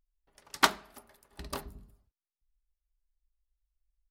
Keys locking outdoor and then get pulled out